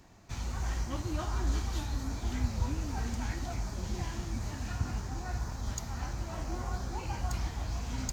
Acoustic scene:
park